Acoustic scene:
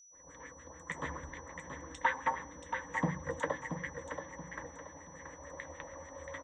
kitchen